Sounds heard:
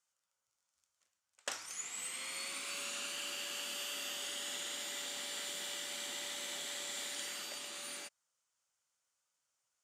footsteps, vacuum cleaner